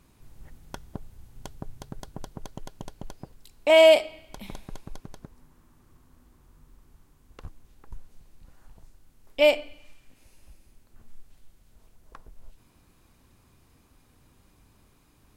cup-falls-1
A cup falls from the waist down and breaks into the floor, recorded in my classroom with a Zoom.
breaks, ceramic, cup, floor, solid